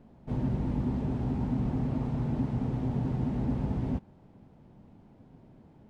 Large ship engine running recorded in cabin
Large ship 40 metres long boat with engines running. M/V blue Horizon, operating in the Red Sea. The engines shut down about 1 min in leaving the sound of the power generator and air conditioning. Recorded with a Contour+2 Camera.
aircon, boat, field-recording, hum, marine, mechanical, nautical, sea, ship, throb